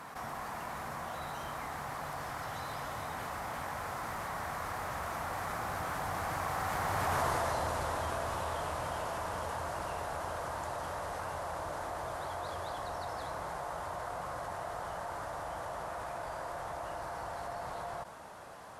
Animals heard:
Yellow Warbler